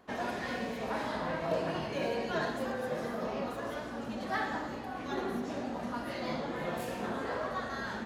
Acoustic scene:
crowded indoor